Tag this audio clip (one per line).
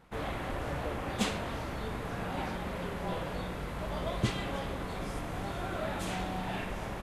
backyard-party
bean-bags
field-recording
barbecue
college